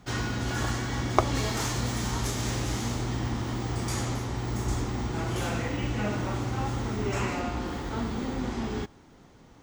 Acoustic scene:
cafe